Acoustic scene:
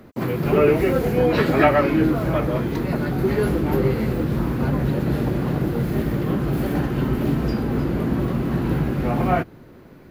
subway